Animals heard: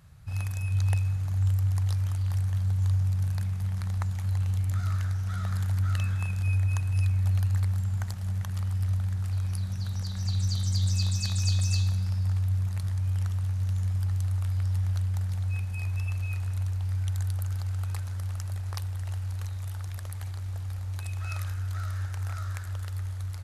American Crow, Ovenbird, Tufted Titmouse